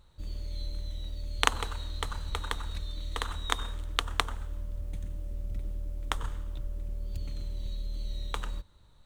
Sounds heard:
fireworks, explosion